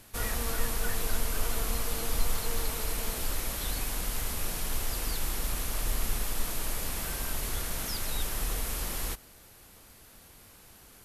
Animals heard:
Erckel's Francolin, Eurasian Skylark, Hawaii Amakihi